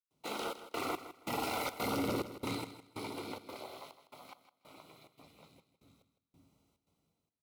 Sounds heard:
engine